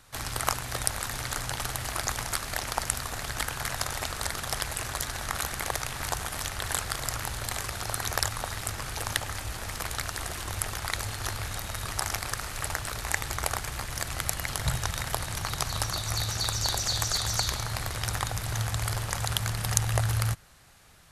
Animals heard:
Black-capped Chickadee, Ovenbird